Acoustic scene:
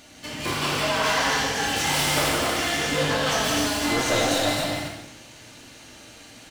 restaurant